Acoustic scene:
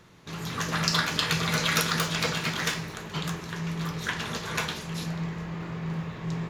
restroom